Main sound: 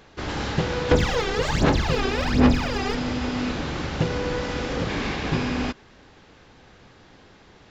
slide rail